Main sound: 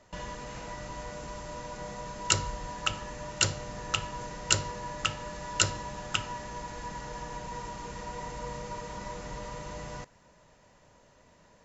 valve